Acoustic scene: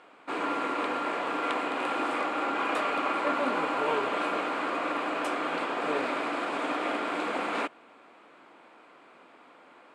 subway